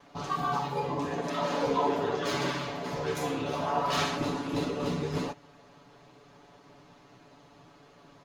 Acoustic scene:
cafe